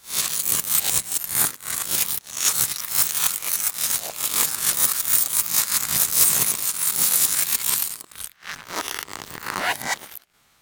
Purse - rummaging for change and zipping up.
change, close, coins, drop, jingle, open, purse, rummage, rustle, shake, zip, zipper